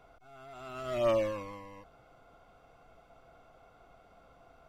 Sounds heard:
race car and auto racing, car, motor vehicle (road), vehicle